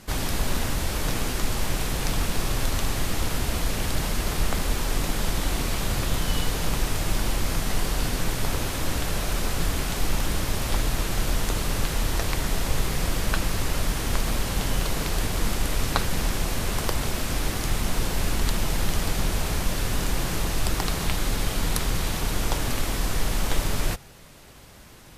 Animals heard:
Black-throated Green Warbler